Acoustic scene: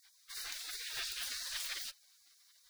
subway station